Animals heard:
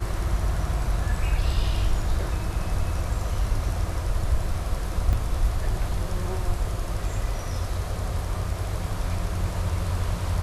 Red-winged Blackbird